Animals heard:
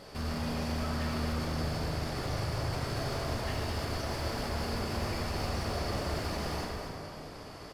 Common Grackle